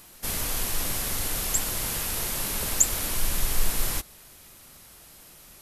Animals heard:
Warbling White-eye